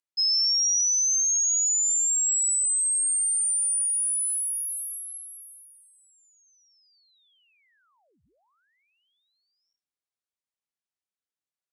Square sweep (no alias) 1 Hz to 18 kHz
Square waveform. 1 to 18,000 Hz sweep
square, sweep, waveform